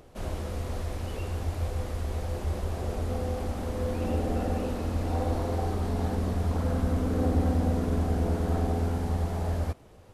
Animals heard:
Great Crested Flycatcher